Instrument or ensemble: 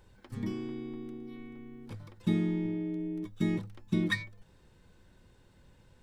acoustic guitar